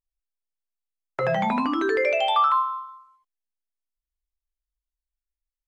Level Up
Just a random sound I created in my piano. Originally it supposed to be a music, but after I failed making it, I decided to cut this part out.
The first one is the original version and the rest were alternate versions I created.
Made in 3ML Piano Editor
digital, effect, game, level, random, sfx, sound, up, various